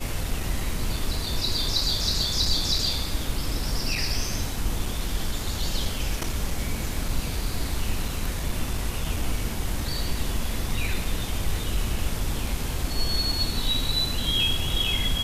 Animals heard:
Black-throated Blue Warbler, Chestnut-sided Warbler, Eastern Wood pewee, Ovenbird, Veery, White-throated Sparrow